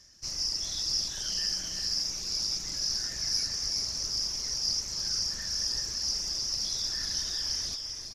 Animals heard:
Black-faced Antthrush, Cinnamon-rumped Foliage-gleaner, Dusky-throated Antshrike, Hauxwell's Thrush, unidentified bird